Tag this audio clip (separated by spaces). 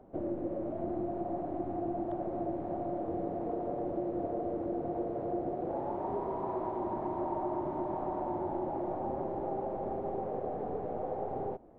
synth wind